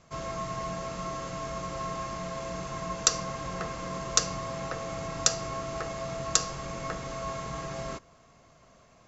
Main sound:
valve